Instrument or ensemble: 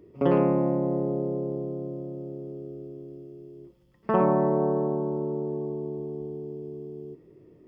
electric guitar